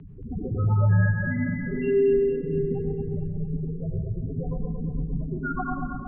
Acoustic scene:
subway station